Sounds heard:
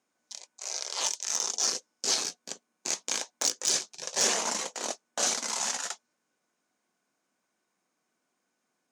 tearing